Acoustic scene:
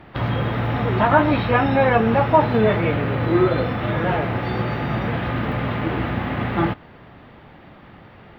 subway